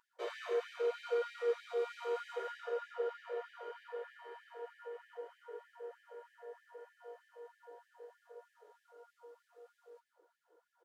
Cymbal Swell 110
bowed cymbal swells
Sabian 22" ride
clips are cut from track with no fade-in/out.
ambiance, ambient, atmosphere, bowed-cymbal, overtones, Sabian, soundscape